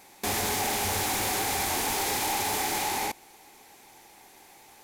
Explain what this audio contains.
Distorted Screech
Just Some Crappy Jumpscare
Made With Audacity
fear, horror, terror